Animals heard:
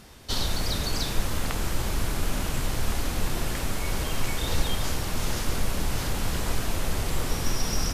Blackburnian Warbler, Ovenbird, Swainson's Thrush